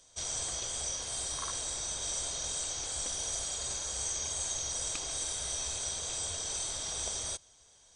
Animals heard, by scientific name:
Phyllomedusa distincta